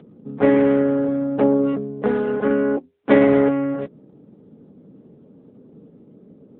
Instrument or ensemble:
acoustic guitar